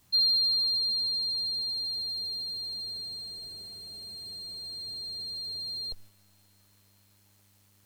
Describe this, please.
DDRM preset #14 - C8 (108) - vel 90
Single note sampled from a Deckard's Dream DIY analogue synthesizer that I built myself. Deckard's Dream (DDRM) is an 8-voice analogue synthesizer designed by Black Corporation and inspired in the classic Yamaha CS-80. The DDRM (and CS-80) is all about live performance and expressiveness via aftertouch and modulations. Therefore, sampling the notes like I did here does not make much sense and by no means makes justice to the real thing. Nevertheless, I thought it could still be useful and would be nice to share.
Synthesizer: Deckard's Dream (DDRM)
Factory preset #: 14
Note: C8
Midi note: 108
Midi velocity: 90